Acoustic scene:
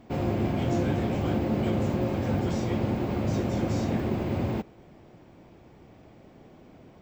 bus